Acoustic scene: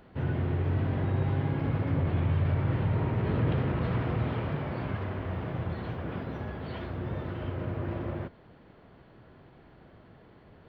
bus